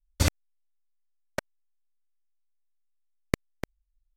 A series of nondescript samples recorded in a fashion inspired by error. They are made so that even if they are arranged in a rhymthmicaly correct order, they still sound horrible. The samples come from unearthed past tracks.
processed, experimental, drum-hit, cuts, arrhythmic, difficult, sampled, idm, clip